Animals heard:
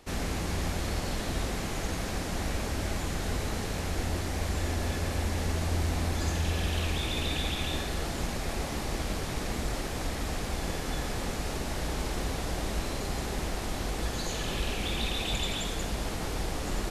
House Wren